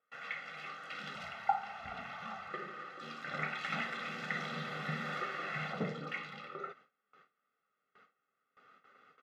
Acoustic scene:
restroom